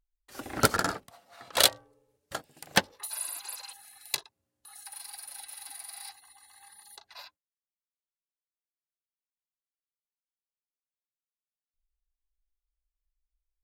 open-cd-player-play-close
Opening a CD player, putting a disc in, closing, and pushing play.
audio, cd, cd-player, disc, foley, machine, mechanical, media, recording, technica, vibrating, walkman